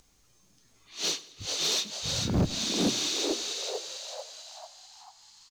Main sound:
sniff